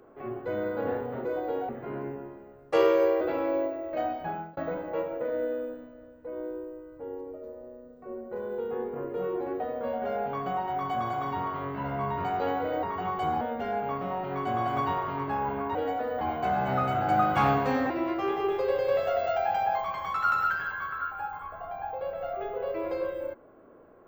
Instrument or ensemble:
solo piano